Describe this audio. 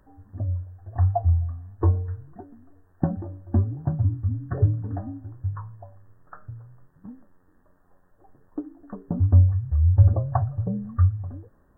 Sinking Submarine
Sounds of deep water bubbling. I imagined it as the noise of inside a sinking ship or submarine.
Sound created by slowing down a recording of pouring water.
boat, bubbles, deep, ocean, or, sea, ship, sinking, Sounds, submarine, under-water